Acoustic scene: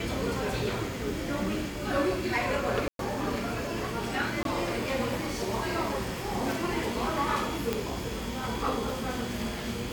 crowded indoor